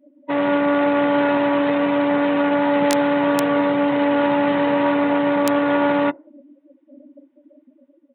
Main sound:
fan